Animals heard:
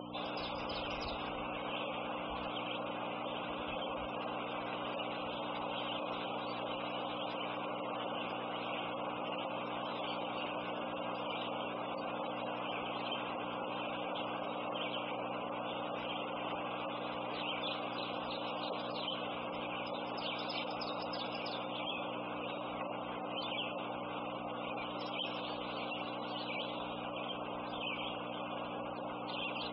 Ovenbird, Red-eyed Vireo